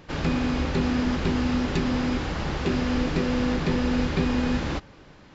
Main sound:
slide rail